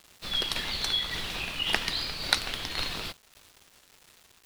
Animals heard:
Apapane